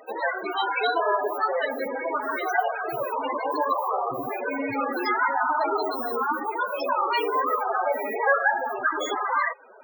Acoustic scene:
crowded indoor